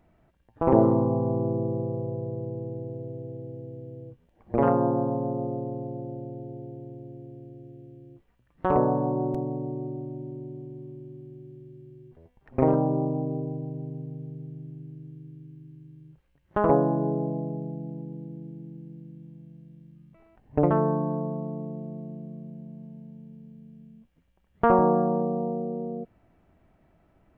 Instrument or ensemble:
electric guitar